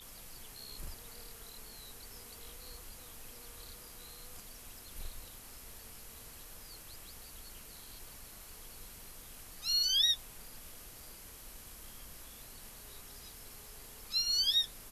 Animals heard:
Eurasian Skylark, Hawaii Amakihi